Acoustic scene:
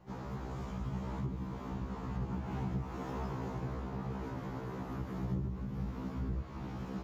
street